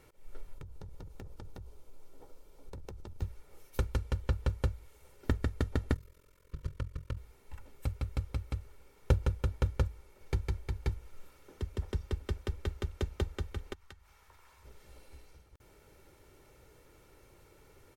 tapping on glass
Different sounds of me tapping on a glass table.
glass, knock, knocking, tap, tapping